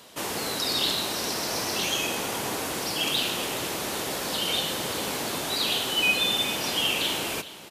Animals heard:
Black-throated Blue Warbler, Red-eyed Vireo, Wood Thrush